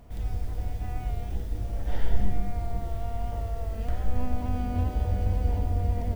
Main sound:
mosquito